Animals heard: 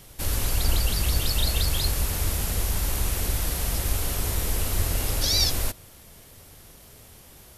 Hawaii Amakihi